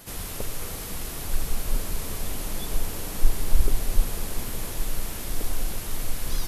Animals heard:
Hawaii Amakihi